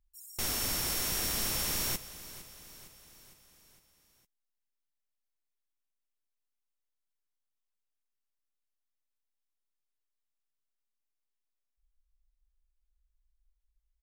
noise from the train door closing looped